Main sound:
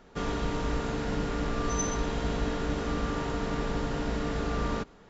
valve